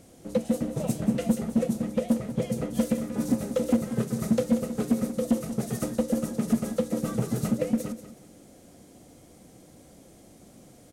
Garifuna Drummers 1
Garifuna Drumming 1, Placencia, Belize
African, Belize, Caribbean, Chumba, conga, Cross-rhythm, djembe, drumming, drums, field-recording, Garifuna, hunguhungu, indigenous, loop, music, Paranda, percussion, polyrhythm, primero, Punta, rhythm, rhythmic, Segunda, sisera, syncopation, trance, tribal